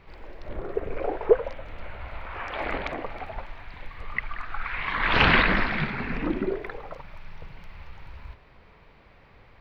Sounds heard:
waves and surf, ocean, water